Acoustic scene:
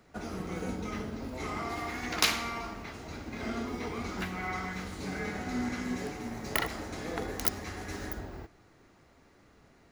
cafe